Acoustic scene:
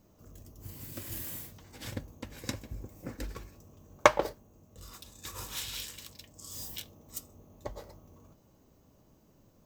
kitchen